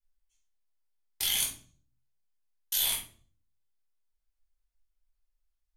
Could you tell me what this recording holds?
Winding up a kitchen clock. Recorded straight to the pc, I added some reverb later.
winding-up, windup